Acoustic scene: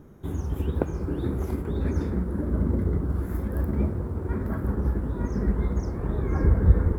residential area